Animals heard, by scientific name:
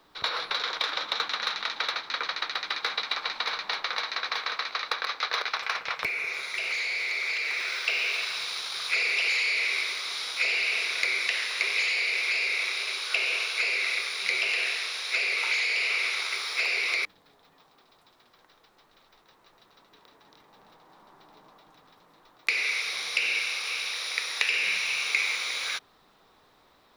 Cyrtaspis scutata